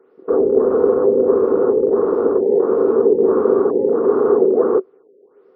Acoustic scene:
street